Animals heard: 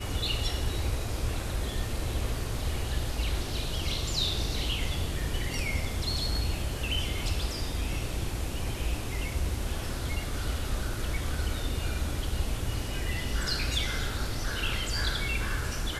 American Crow, Gray Catbird, Ovenbird